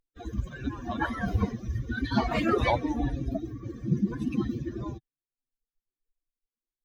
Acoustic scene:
subway